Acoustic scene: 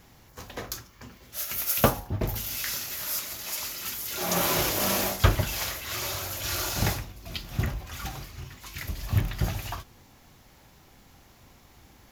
kitchen